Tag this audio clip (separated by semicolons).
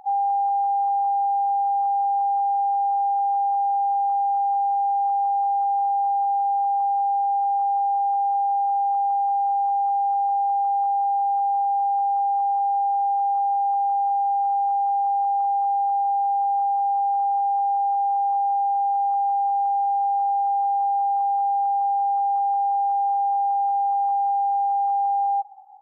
electric; sound; synthetic